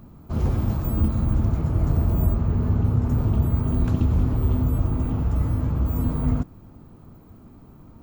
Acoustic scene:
bus